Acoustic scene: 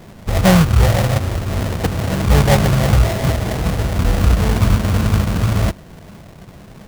car